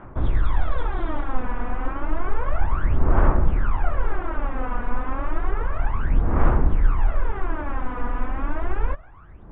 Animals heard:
Ovenbird, Red-eyed Vireo